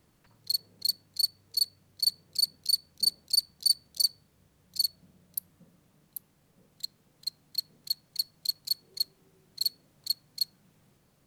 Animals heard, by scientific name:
Gryllus bimaculatus